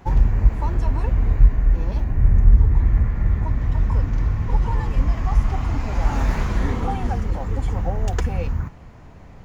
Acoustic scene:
car